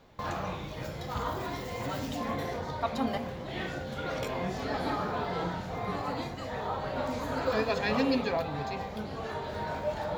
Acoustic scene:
crowded indoor